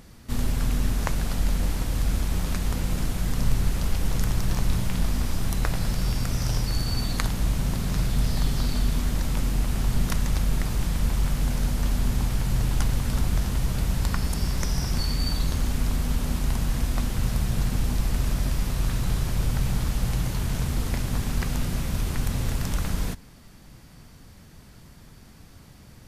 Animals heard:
Black-throated Green Warbler, Ovenbird